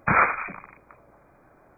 A splattering sound I made by quickly crumpling a piece of thin plastic that used to be wrapped around my donut :)
It's a very cool effect.
blood, liquid, plastic, sfx, smash, splat, splatter, violent